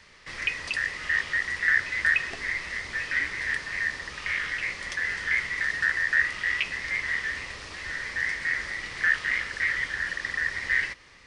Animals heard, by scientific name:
Boana bischoffi, Leptodactylus latrans, Scinax perereca, Sphaenorhynchus surdus